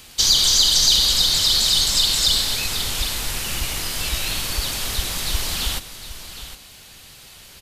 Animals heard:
Blackburnian Warbler, Eastern Wood pewee, Ovenbird, Red-eyed Vireo, Ruffed Grouse